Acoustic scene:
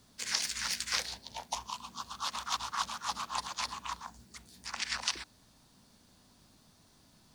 restroom